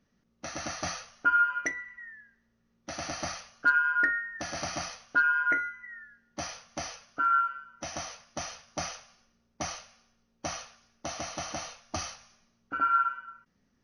A short clip from my Roland kit. Thanks. :^)